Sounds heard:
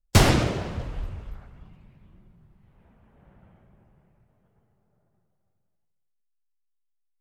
gunshot and gunfire, explosion